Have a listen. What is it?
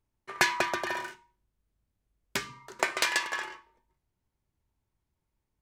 Empty Energy Drink Can Drop
An empty red bull can falling on the floor.
Result of this recording session:
Recorded with Zoom H2. Edited with Audacity.
beverage, red-bull, dropping, drink, drop, junk, empty, can, trash, aluminium, hollow, metal